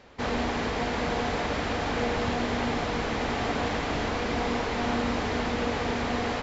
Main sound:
fan